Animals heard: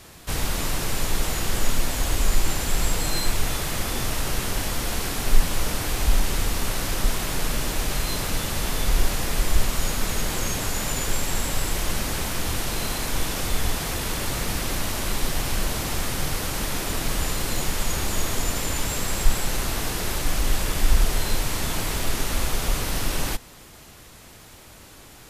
Golden-crowned Kinglet, Mountain Chickadee